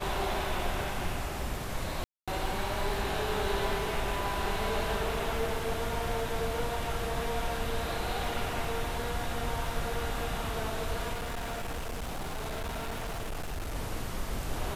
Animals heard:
Golden-crowned Kinglet